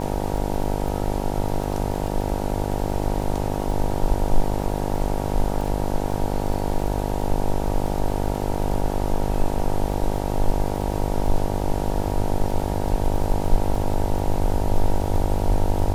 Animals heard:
Black-throated Green Warbler